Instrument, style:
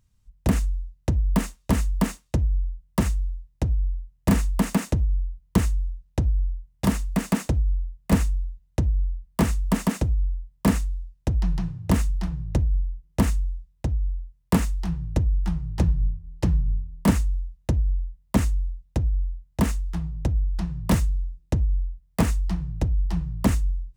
drum kit, rock